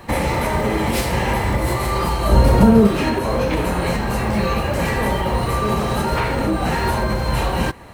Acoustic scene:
cafe